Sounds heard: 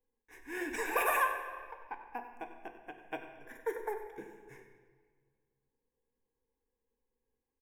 laughter, human voice